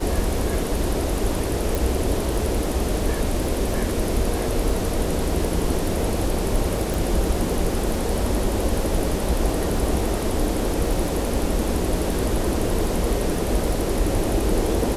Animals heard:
White-breasted Nuthatch